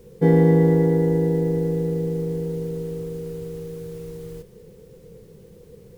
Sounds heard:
strum, guitar, plucked string instrument, musical instrument, music